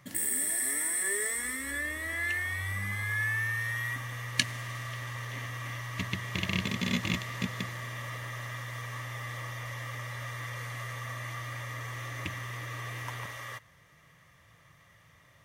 A Seagate hard drive manufactured in 2005 close up; spin up, writing, spin down. (st3320820as)